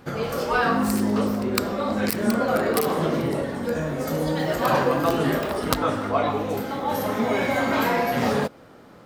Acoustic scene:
crowded indoor